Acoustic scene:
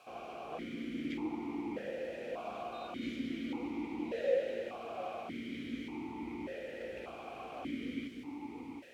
subway station